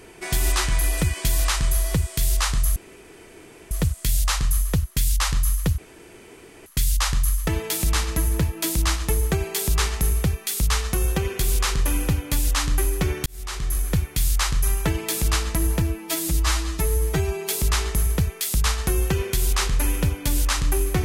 bubbs the squirrel loop
background, beat, loop, synthetic